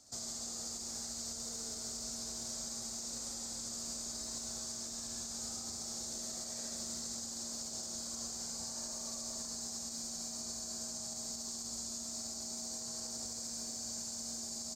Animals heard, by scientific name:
Chremistica ochracea